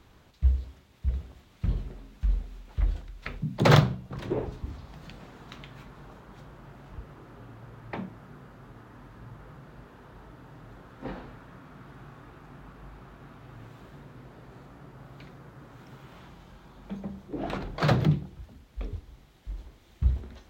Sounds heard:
footsteps, window open close